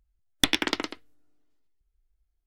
Rolling a dice.
{"fr":"Dé 2","desc":"Lancer de dé.","tags":"de des lancer jouer jeu"}
dice, dumping, game, roll, rolling, rolls